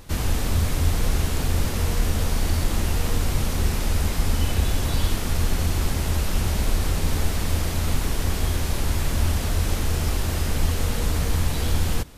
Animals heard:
Hermit Thrush, Yellow-bellied Flycatcher